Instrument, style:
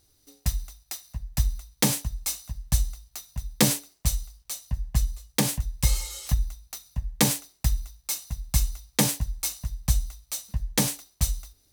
drum kit, hiphop